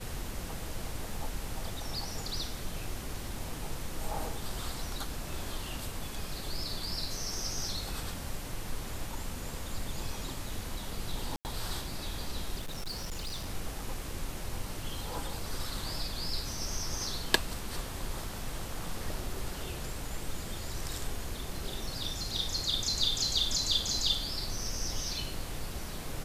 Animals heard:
Black-and-white Warbler, Magnolia Warbler, Northern Parula, Ovenbird